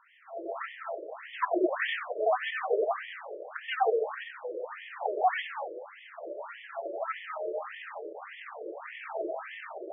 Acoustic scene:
crowded indoor